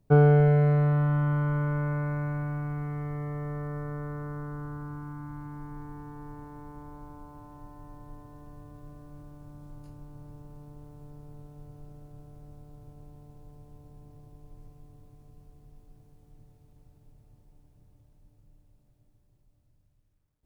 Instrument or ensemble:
grand piano